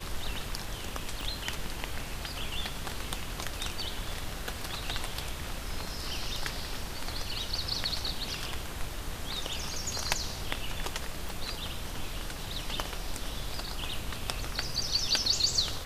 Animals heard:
Chestnut-sided Warbler, Red-eyed Vireo